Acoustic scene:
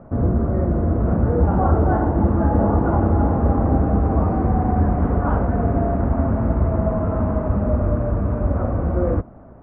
subway station